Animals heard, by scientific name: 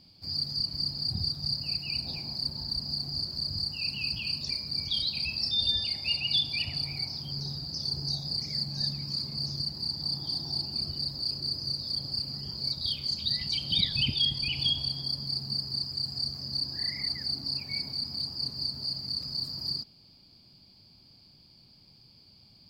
Gryllus campestris